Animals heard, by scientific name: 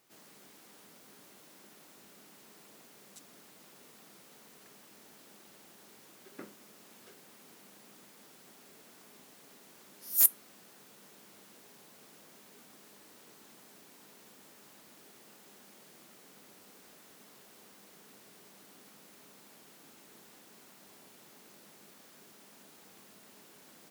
Poecilimon pseudornatus